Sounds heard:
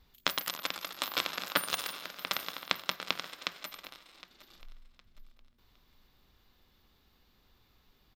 coin (dropping), domestic sounds and home sounds